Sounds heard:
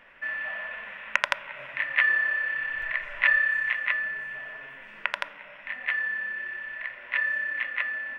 bicycle bell, alarm, bicycle, vehicle, bell